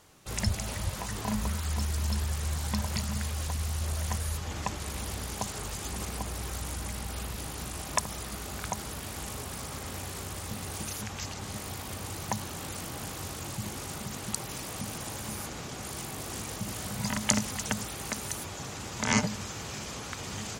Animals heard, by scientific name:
Tettigettalna josei